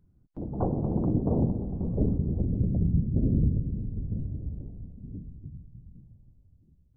Thunder sound effect. Created using layered sound of rustling baking paper. Paper was pitched down, eq'd and had reverb added.